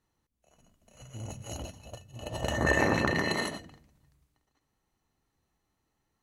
stone dragging on stone